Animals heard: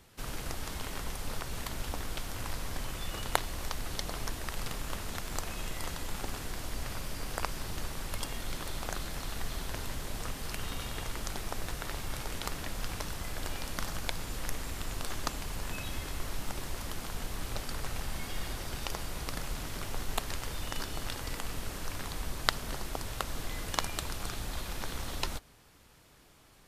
Wood Thrush, Yellow-rumped Warbler